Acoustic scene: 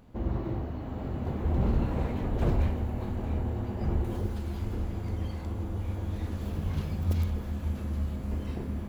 bus